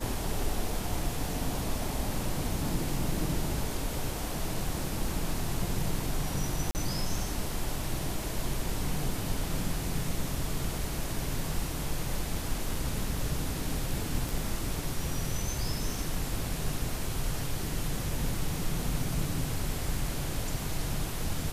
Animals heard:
Black-throated Green Warbler